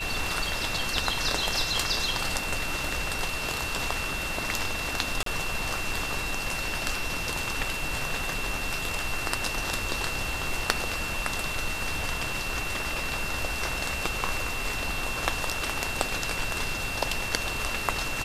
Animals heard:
Ovenbird